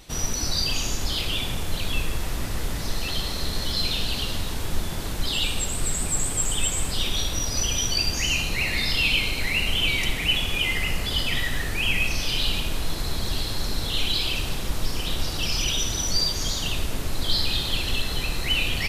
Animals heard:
Black-and-white Warbler, Black-throated Green Warbler, Dark-eyed Junco, Red-eyed Vireo, Rose-breasted Grosbeak